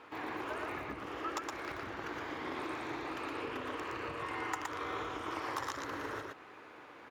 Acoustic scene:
street